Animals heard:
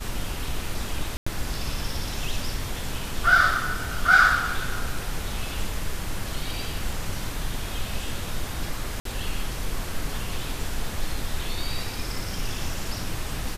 American Crow, Hermit Thrush, Northern Parula